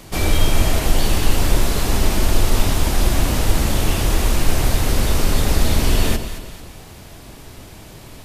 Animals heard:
Hermit Thrush, Ovenbird, Red-eyed Vireo